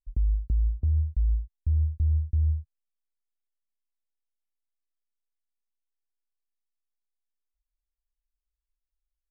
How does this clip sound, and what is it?
20 ca bassline
These are a small 20 pack of 175 bpm 808 sub basslines some are low fast but enough mid to pull through in your mix just cut your low end off your breaks or dnb drums.
wobble, bassline, drum, techno, bass, low, loop, electro, sub, trance, dnb, dance, dubstep